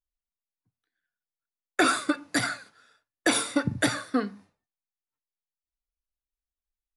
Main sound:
cough